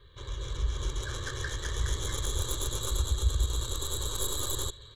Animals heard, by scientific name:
Neotibicen tibicen